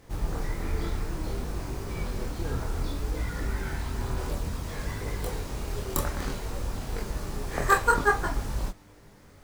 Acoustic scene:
park